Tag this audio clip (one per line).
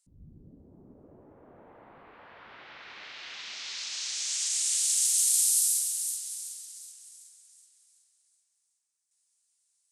Sweep
Raiser
Build-Up-Noise